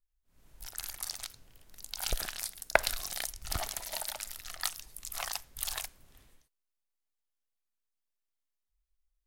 mixing potato salad